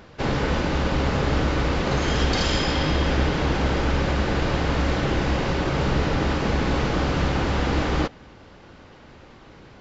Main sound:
fan